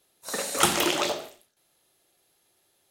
37 - 9 Closing a valve
Sound of closing water valve
valve, water, Pansk, Panska, Czech, closing, CZ